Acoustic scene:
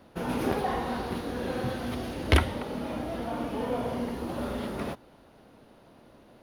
crowded indoor